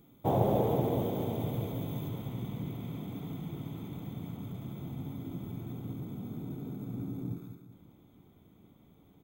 A soft demonic growl with some faint static and distortion at the end.